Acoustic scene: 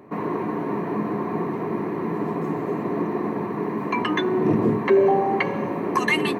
car